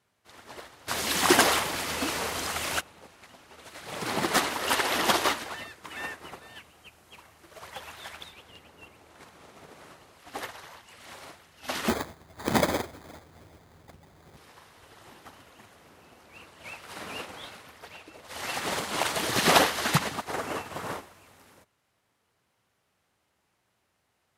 Atlantic Ocean, Ocean Waves Ambience sound
Atlantic ocean surf recorded on the beach right at the water's edge during an evening in September 2009. Some birds (plovers?) can be heard towards the end of the recording.